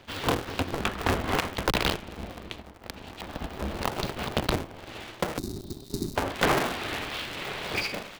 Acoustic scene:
elevator